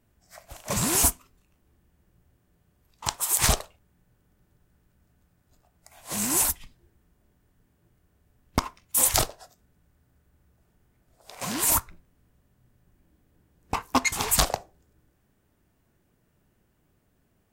Taurus G2c Fabric Holster
Holstering my 9mm Taurus G2c in a Crosman fabric holster fastened with plastic buckle. Varied speeds. With and without unbuckle clicks. Multi-Purpose. Recorded indoors using a Blue-Yeti microphone. Cleaned in Audacity.
G2C, backpack, pistol, velcro, fabric, glock, drop, holster, belt, slide, equipment, zip, click, firearm, Taurus, gun, inventory, weapon, pick-up, bag, unzip, buckle, inspect